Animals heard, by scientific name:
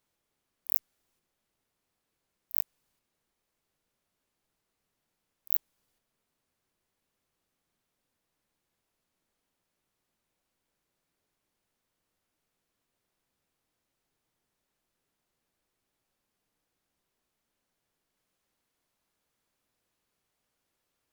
Phaneroptera nana